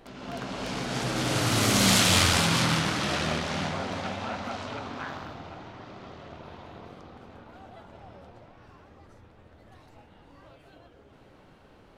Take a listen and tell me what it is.
Fly past recorded at Santa Pod using a Sony PCM-D50.